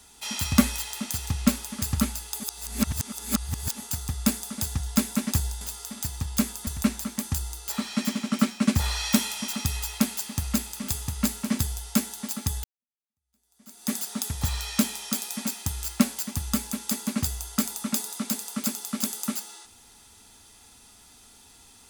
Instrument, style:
drum kit, dance